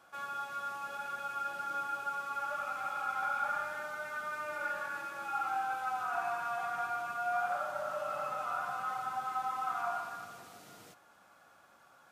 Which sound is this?
Low quality field recording of morning prayer heard while in my hotel room in Istanbul.